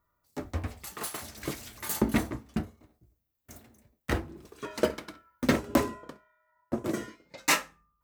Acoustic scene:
kitchen